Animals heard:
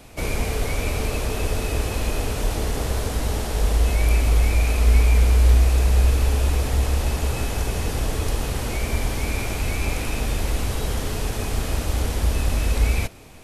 Tufted Titmouse